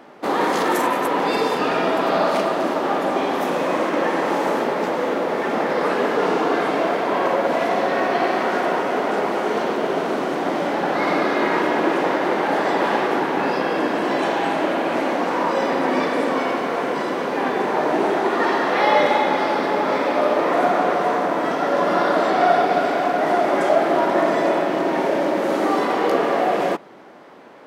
Stereo recording made in the Generator Hall of Tate Modern between exhibitions. The end of the Hall furthest from the entrance was empty, so I ran the recorder for a couple of minutes just to sample the reverberation. Because it is a school holiday in the UK, there were large numbers of children in the gallery, especially on the upper deck bridge about 25m from the recorder, and their voices are higher pitched and their behaviour extrovert. The space is large, so the echoes give a lot of atmosphere.
Recorded on Zoom H2. Transferred to Audacity and high pass filter with breakpoint of 180Hz used (12dB/octave) to remove the hum that is prevalent at this site. +6dB of amplification used, so peaks at -18dBfs.